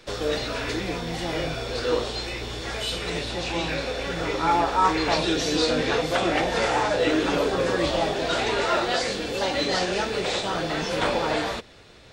Old style breakfast and idle chatter at the Gun Club Cafe on a weekday morning recorded with DS-40.
ambience, breakfast, field-recording, interior, lunch, restaurant